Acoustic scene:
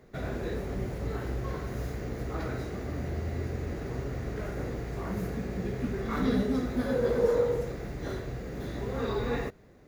crowded indoor